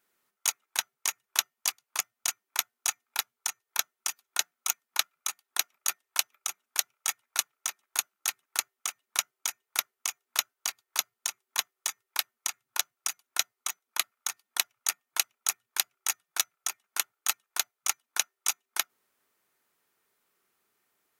delphis CLOCK FX LOOP 4
clock record in a plastic box
bpm100, clock, delphis, fx, loop, tick, ticking, time